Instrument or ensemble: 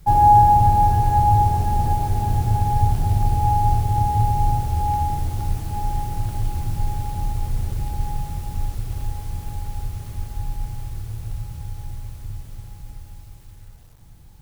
grand piano